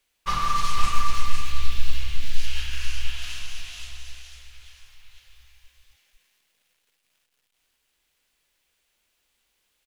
Slam Kick 1
Impact stinger in Logic Pro X. Layered drums (Kick, 808, Bodhran, some others), metallic pipe hits, Compression and effects processing.
Imaging, Stinger, Radio